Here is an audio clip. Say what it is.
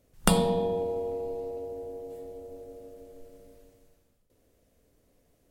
A gong bell sound.
bong, bell, clanging, clang, metalic, metal, steel, gong